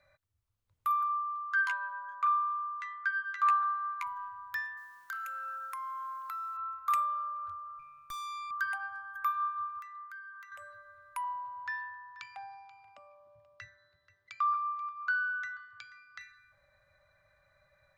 Limiter on: Hand Crank Music Box Amazing Grace
Old-Fashioned Hand-Crank Music Box - hymn Amazing Grace.
Music box rested on 3in x 5in piece of wood.
Audio with a "Limiter" on it, the other file had loud clicks, which were caused by the mechanism of the music box. This version uses a "Limiter" so the clicks are less noticeable.
Recorded in Learning Audio Booth
Microphone
USB Yeti mic, by Blue.
Music box image